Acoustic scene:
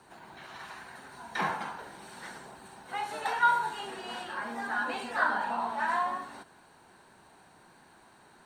cafe